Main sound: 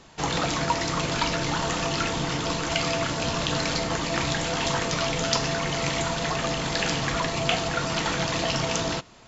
pump